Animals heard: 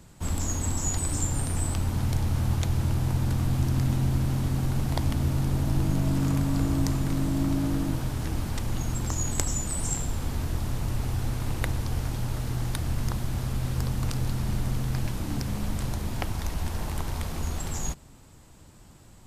Blackburnian Warbler